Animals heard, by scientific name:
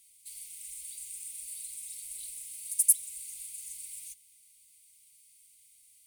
Pholidoptera fallax